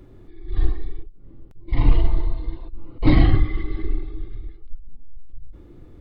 Some short growls used in my Zod2 recording.
beasts, creatures, growl, horror, monster, scary